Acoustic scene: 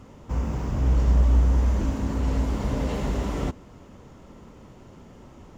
residential area